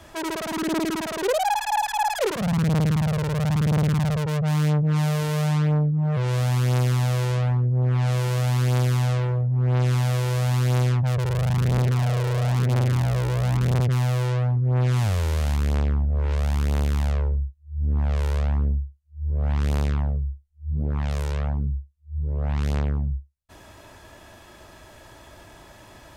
Werkstatt Test 2
Testing out the Werkstatt-01. Slightly EQ'd on the low end.
Moog, Testing, Werkstatt-01